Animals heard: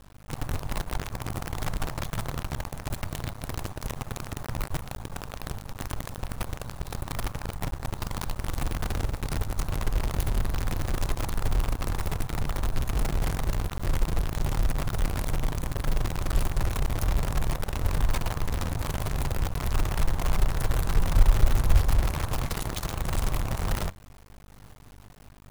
Eastern Phoebe